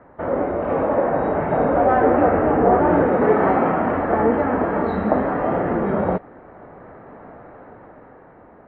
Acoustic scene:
subway station